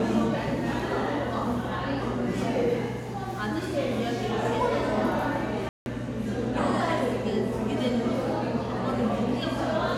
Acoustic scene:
crowded indoor